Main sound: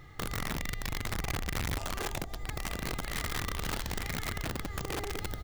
mosquito